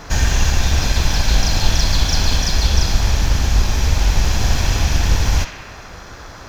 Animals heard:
Black-and-white Warbler, Ovenbird, Wood Thrush